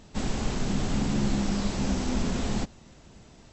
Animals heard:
Black-throated Blue Warbler